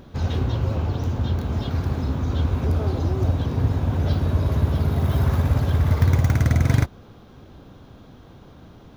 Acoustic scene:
residential area